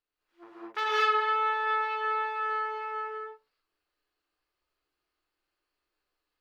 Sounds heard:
trumpet, brass instrument, musical instrument, music